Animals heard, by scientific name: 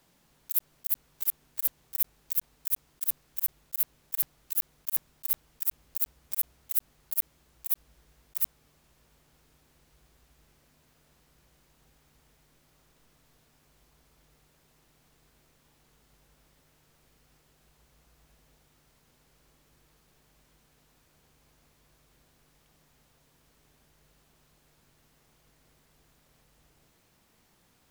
Antaxius spinibrachius